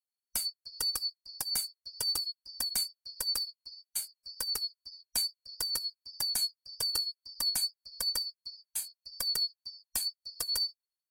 short shark theme for game